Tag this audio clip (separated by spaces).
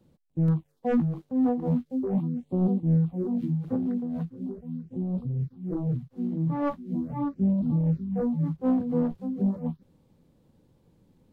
delay guitar guitarloop iceland larusg